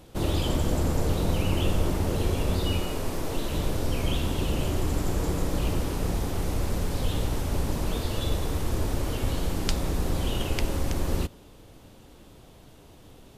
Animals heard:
Red-eyed Vireo, Unknown